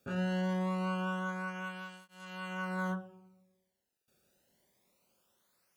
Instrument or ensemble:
contrabass